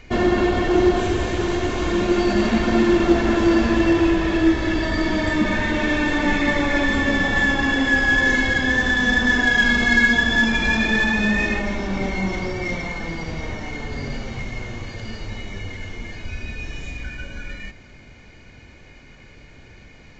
Incoming Train using brakes
Incoming Train With fade in and out at the beginning and end.